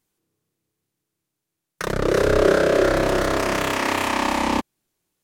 synth monstar 02
synth created in reason. using the subtractor. of course added scream, flange, phaser, filter, distortion, compressor, unison. delay and reverb.
alien, dark, distorted, drumstep, dubstep, growl, monster, neurofunk, psybreaks, psytrance, rip, synth, techfunk, wobble